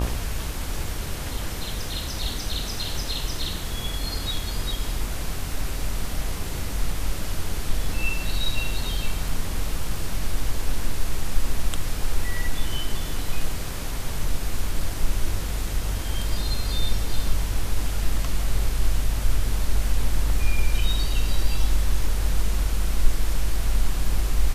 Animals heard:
Hermit Thrush, Ovenbird